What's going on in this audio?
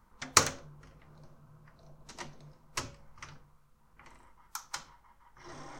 15 REWIND START
Recording of a Panasonic NV-J30HQ VCR.
cassette, loop, pack, recording, retro, tape, vcr, vhs